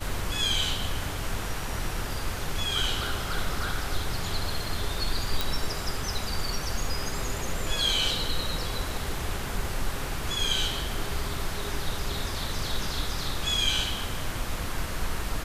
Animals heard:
American Crow, Blue Jay, Ovenbird, Winter Wren